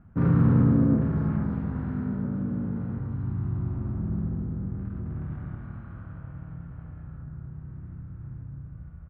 Sound from phone sample pack vocoded with Analogx using ufomonoA4 as the carrier. Delay added with Cool Edit. 3D Echo chamber effect added then stretched more and flanger added.